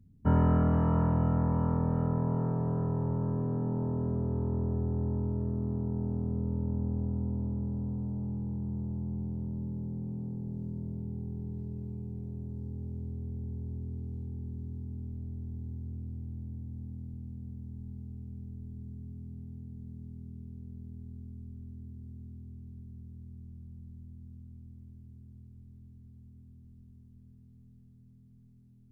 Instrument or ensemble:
grand piano